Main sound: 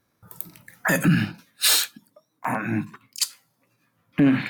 throat clearing